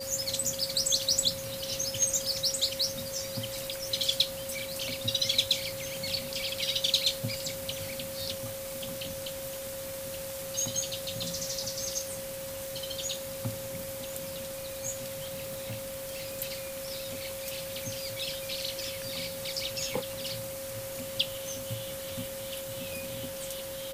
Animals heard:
Mariqua Sunbird, Scarlet-chested Sunbird, White-browed Sparrow-Weaver